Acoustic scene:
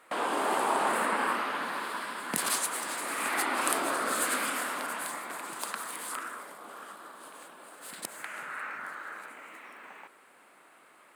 street